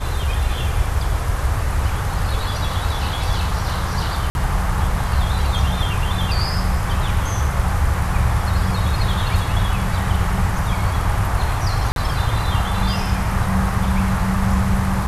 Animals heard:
Veery